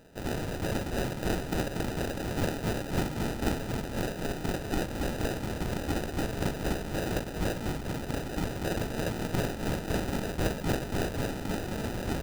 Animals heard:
Black-faced Antthrush, Golden-crowned Spadebill, Hauxwell's Thrush, Piratic Flycatcher